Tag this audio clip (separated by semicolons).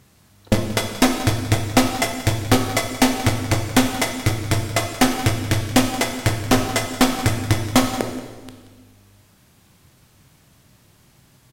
80s; bossa-nova; portasound; pss170; retro; yamaha